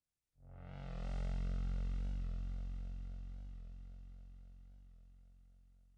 Sound made with the Arturia Minibrute.
analog, minibrute, synth, synthesizer, synthetic